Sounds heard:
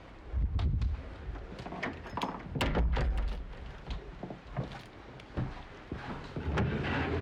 door open close, footsteps, wardrobe drawer open close